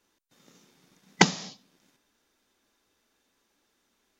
A book closing.